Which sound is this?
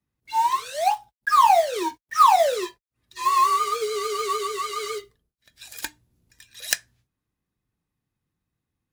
A couple sounds played with a slide whistle.